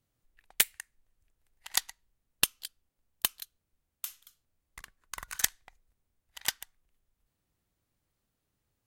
gun handling
High-quality recording of handling two handguns.
clip, gun, weapon, pistol, clicks, cock, handgun, metal, reload